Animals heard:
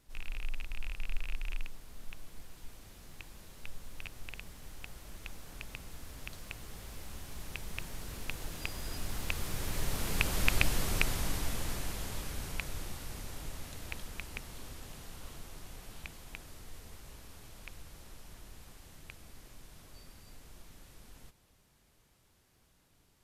Black-throated Green Warbler